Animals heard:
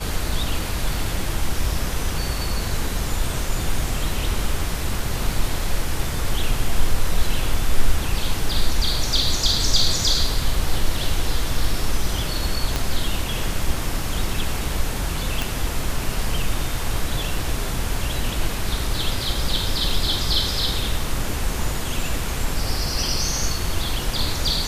Black-throated Blue Warbler, Black-throated Green Warbler, Blackburnian Warbler, Ovenbird, Red-eyed Vireo